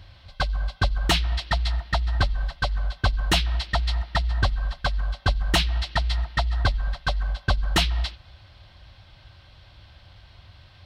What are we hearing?
Sounds better downloaded. Remember to rate and follow for more ^_^